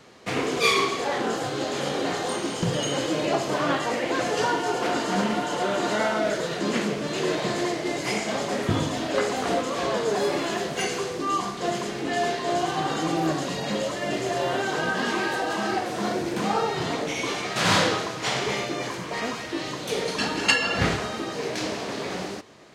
After lunchtime at Cocineria de Dalcahue
After lunchtime you can hear plates being washed, the local radio now stands out from a much reduced crowd. Few people eating.
Recorded on a MixPre6 with LOM Usi Pro microphones.
ambience, chiloe, cocineria, cutlery, dalcahue, food, mercado, restaurant, usi-pro